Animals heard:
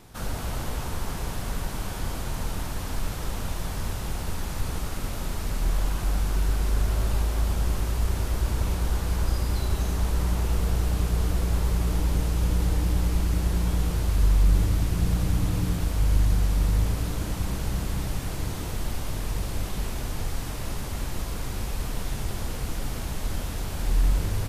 Black-throated Green Warbler